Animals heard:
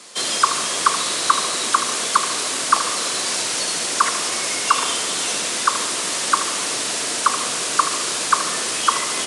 Eastern Chipmunk, Hermit Thrush